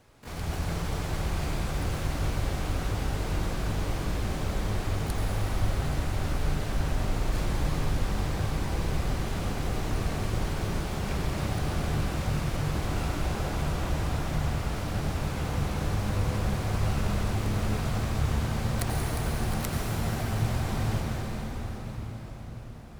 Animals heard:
American Crow